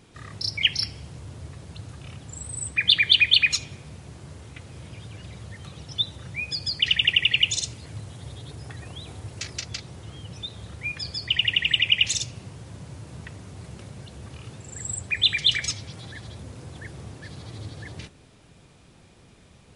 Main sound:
insect buzz